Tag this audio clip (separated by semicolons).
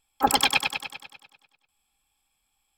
sound-effect; boing